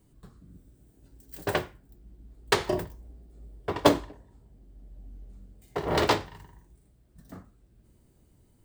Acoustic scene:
kitchen